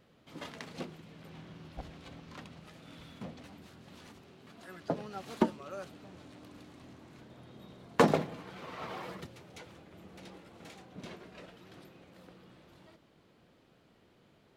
Lima construccion
construction, worker